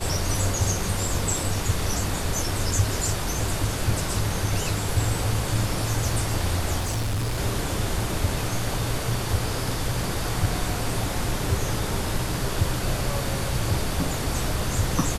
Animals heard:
Chestnut-capped Brushfinch